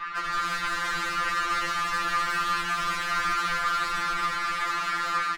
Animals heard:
Black-throated Green Warbler, Red-eyed Vireo